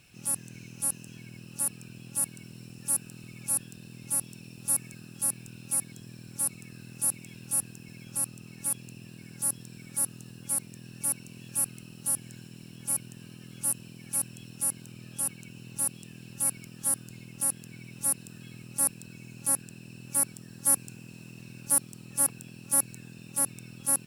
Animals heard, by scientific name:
Hexacentrus unicolor